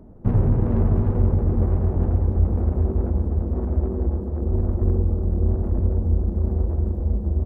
Screaming machine, 08.01.2014
Created with the Korg Monotribe groovebox, a Doepfer A-100 modular synthesizer and a TC Electronic Flashback delay.
Created with the Korg Monotribe groovebox, a Doepfer A-100 modular synthesizer and a TC Electronic Flashback delay.
Monotribe -> A-100 -> Flashback
Recorded on the 8th of January 2014 using Cubase 6.5
I believe I modulated the filter at audio-rate, perhaps I also bitcrushed the signal before that.
It's always nice to hear what projects you use these pieces for.
You can also check out my pond5 profile. Perhaps you find something you like there.
70s, agony, analogue, angry, computer, death, disturbing, failing, fear, horror, machine, musical-screams, pain, painful, radiophonic, retro, robot, Science-Fiction, Sci-Fi, scream, screaming, screams, shout, voice, vowel, weird, yell, yelling